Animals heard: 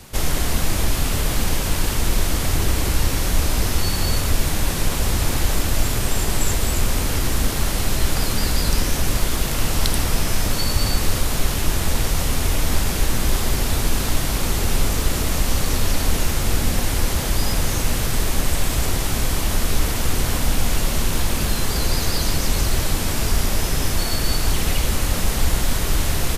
Black-throated Blue Warbler, Black-throated Green Warbler, Blackburnian Warbler, Nashville Warbler